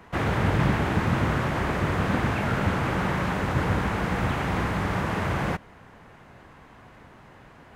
picnic at the back HCP 090613
09.06.2013: about 12.00. Poznan in Poland. Meadow between HCP factory on 28 czerwca street and railway track, behind Hetmanska street in a Debiec district direction. Gentle, lazy ambience of meadow. Some distant sounds of passing by motobies, trains are audible.
Marantz PMD661 MKII + shure VP88 (paramteric equalizer to reduce noise, fade in/out)